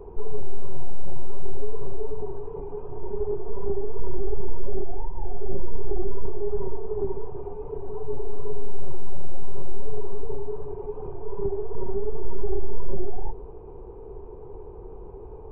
Modulated sinus wave illustrates a sound rolling coaster